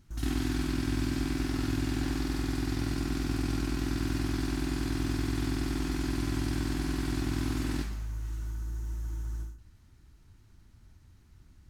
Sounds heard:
tools